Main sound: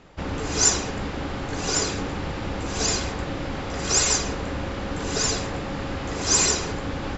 slide rail